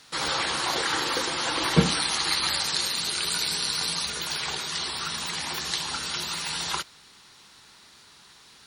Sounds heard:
running water, toilet flushing